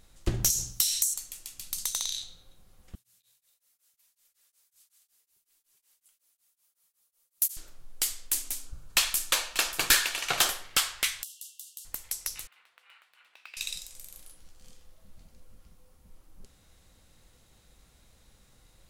Marbles Bounce
Bouncing of marbles on tile floor
Bounce, Bouncing-marbles, Marbles